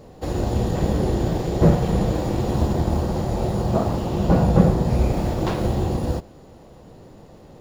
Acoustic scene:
elevator